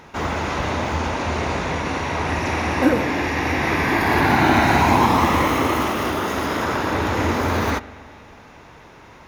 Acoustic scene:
street